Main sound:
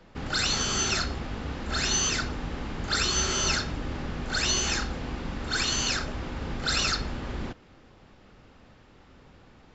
slide rail